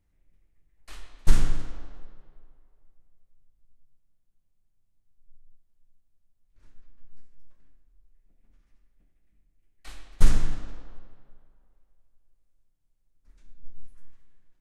Recorder: Fostex FR-2
Mic(s): 2x Audix SCX-1 O (Omni)
Mic Position(s): about 15cm from L/R walls of a 1.5m wide, but long hallway; 2m away from door; about 1.5m height; 'outside'
Opening and closing of a heavy metal door (with big, heavy security glass inserts) within a long (flat concrete) hallway.
This recording was done on the 'outside', meaning that the door swings away from the mics while opening.
Also see other recording setups of same door within package.
door, metal